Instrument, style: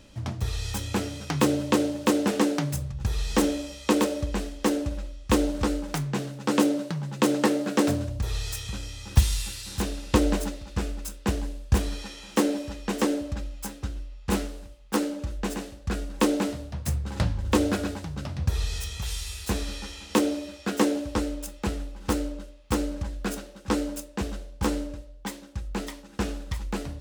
drum kit, neworleans